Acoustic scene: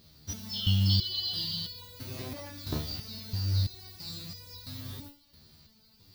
park